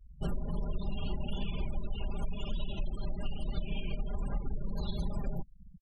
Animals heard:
Red-eyed Vireo, Scarlet Tanager